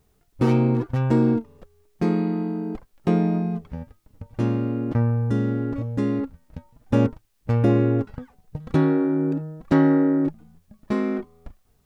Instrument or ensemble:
acoustic guitar